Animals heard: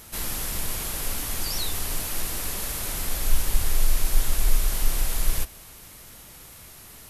Hawaii Amakihi